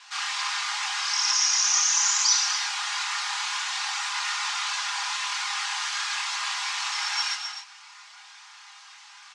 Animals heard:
Black-throated Green Warbler, Northern Parula